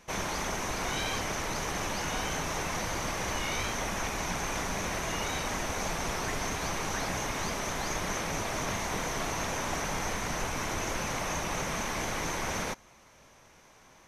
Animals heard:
Hamerkop